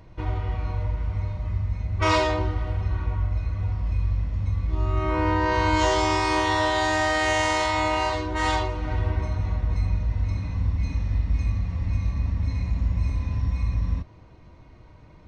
train at wah kee
No limiting. I would normally be using a Røde XYL, but I'm amazed how well this came out with the onboard mic. Thank you to Apple!